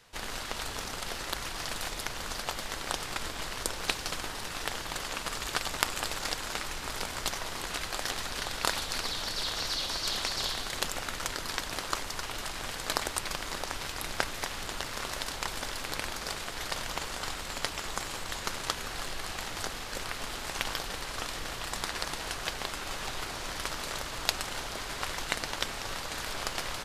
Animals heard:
Black-and-white Warbler, Ovenbird